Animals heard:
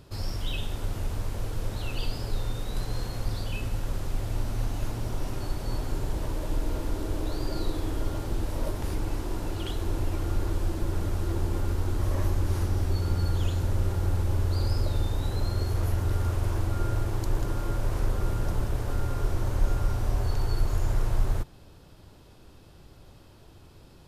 Black-throated Green Warbler, Eastern Wood pewee, Red-eyed Vireo